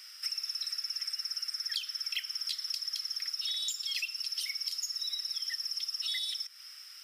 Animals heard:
Fork-tailed Drongo